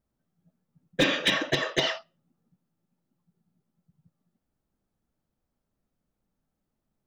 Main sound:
cough